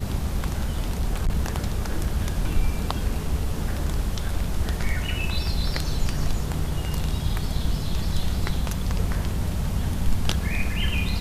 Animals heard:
Hermit Thrush, Ovenbird, Swainson's Thrush